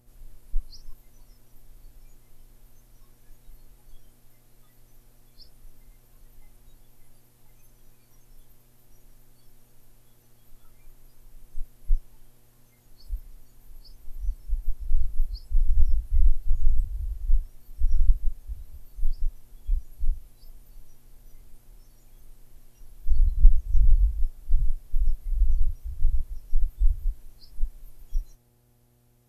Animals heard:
American Pipit